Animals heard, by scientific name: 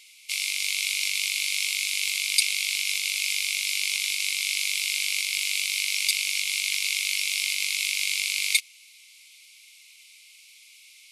Leptophyes punctatissima